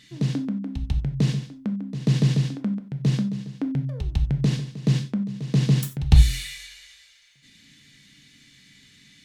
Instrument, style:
drum kit, pop